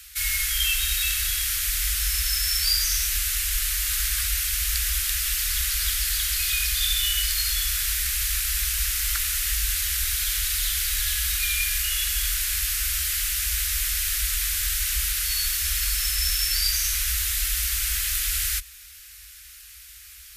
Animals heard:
Black-throated Green Warbler, Hermit Thrush, Ovenbird